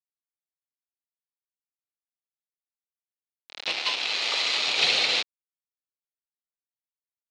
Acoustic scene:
kitchen